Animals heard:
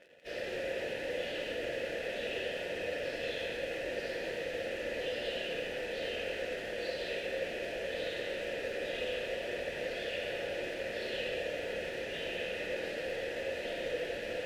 Red-eyed Vireo